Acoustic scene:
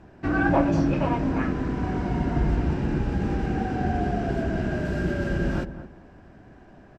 subway